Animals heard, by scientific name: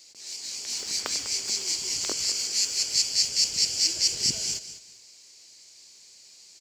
Cicada orni